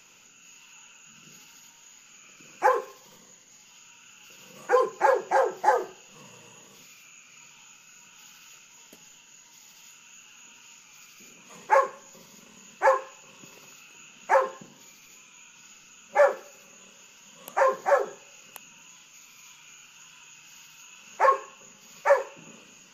Golden Retriever "Bud" barks at nighttime fireworks
My Golden Retriever Bud, barks at fireworks on the 4th of July, 2015 (about 10:45pm).
Recorded in Southeast U.S.